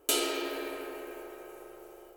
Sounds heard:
crash cymbal, cymbal, percussion, musical instrument, music